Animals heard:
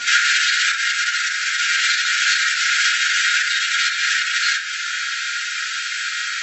Unknown